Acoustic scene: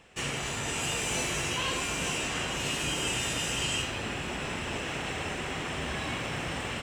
residential area